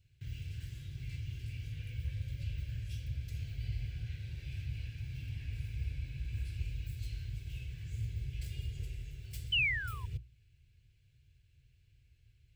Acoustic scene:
subway station